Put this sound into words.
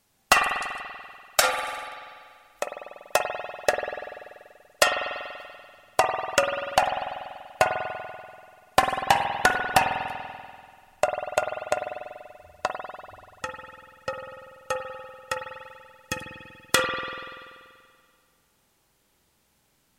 Tapping, Pringles Can, A
Several taps and hits of a finger on the base of a Pringles can.
An example of how you might credit is by putting this in the description/credits:
Base, Bash, Hits, Metal, Pringles, Tap